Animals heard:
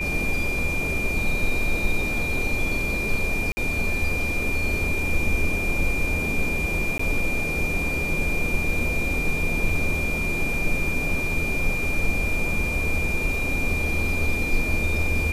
Hermit Thrush, Ovenbird, Winter Wren